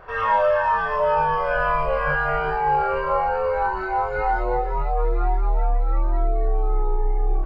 An unidentified space cruiser sweeps down and inspects the runway on planet Dune. The cruiser hovers for a while high above the spice minings then make a last sweep, accelerates and disappears rapidly.
surveillance, Dune, spaceship